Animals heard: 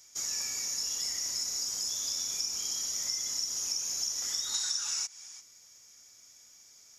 Hauxwell's Thrush, Piratic Flycatcher, Thrush-like Wren